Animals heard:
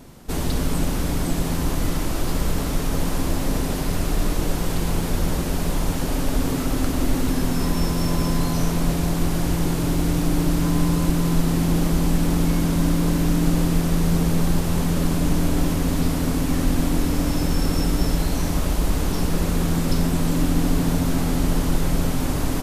Black-throated Green Warbler, Golden-crowned Kinglet